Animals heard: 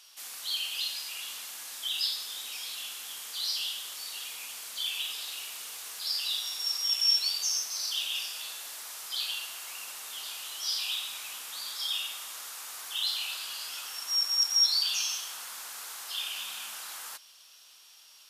Black-throated Green Warbler, Red-eyed Vireo